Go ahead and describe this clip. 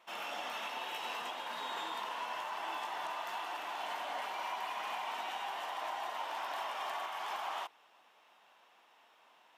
Applause encore
Encore Applause from Toto's live concert in Bulgaria in 2015 year.
auditorium, crowd, clap, toto, applause, live, applauding, audience, clapping, band, show, cheer, performance, people, theatre, encore, concert